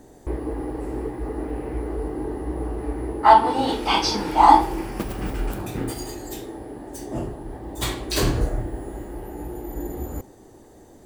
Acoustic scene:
elevator